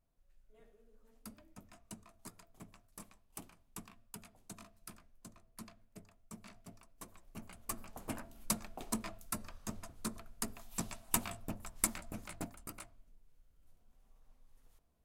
Sound recording in and around the house of S.
domestic, home, house-recording, indoor